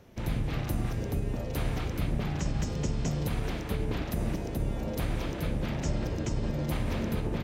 Epic, hybrid, dramatic, action soundtrack I made using samples in Fl studio. Very different track from me, I hope you like it.